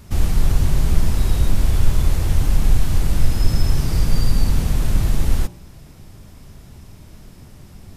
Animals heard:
Black-capped Chickadee, Black-throated Green Warbler